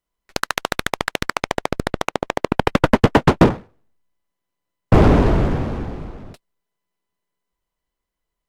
Sub 37 Run and Explode
By far, the best homegrown weird sound I can say I'm proud of. Like an Atari blowing up.
Abstract, Experimental, Loop, Percussion